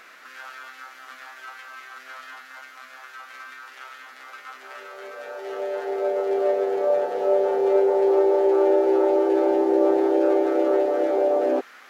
FairyDrops A 140BPM
I make this ambiance with a sample and native plugins of ableton.
Enjoy!
Aerian, Ambiance, Cinematic, Space